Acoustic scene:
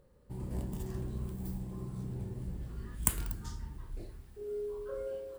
elevator